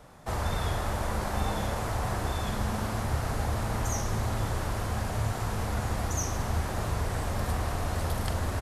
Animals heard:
Blue Jay, Eastern Kingbird